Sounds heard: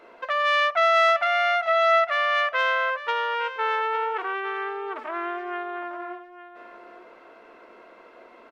trumpet, brass instrument, musical instrument, music